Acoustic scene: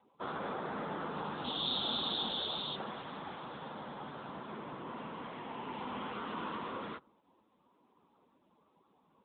street